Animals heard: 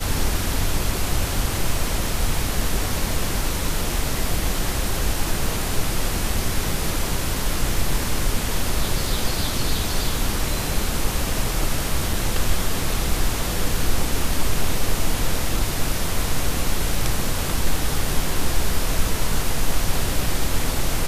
Black-throated Green Warbler, Ovenbird